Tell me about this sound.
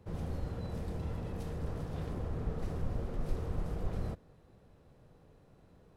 Harbour Seagulls Day
Afternoon in harbour full of fishing boats. You can SOFTLY hear seagulls in the backgorund.
Bay, Engines, Fishing, Harbour, Sea, Seagulls, Ships, Shore, Waves, boats